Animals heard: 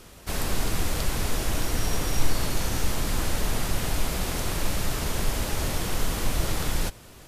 Black-throated Green Warbler